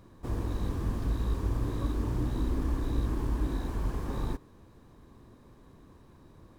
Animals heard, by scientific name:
Eumodicogryllus bordigalensis